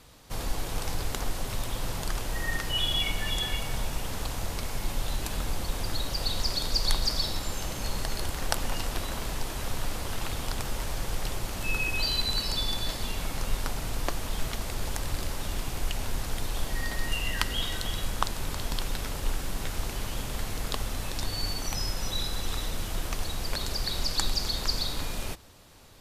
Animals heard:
Hermit Thrush, Ovenbird